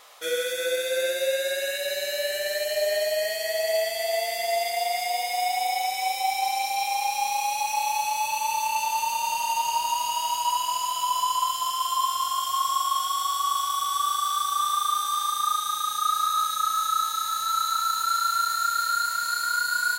Or was it a triangle? Processed in cool edit.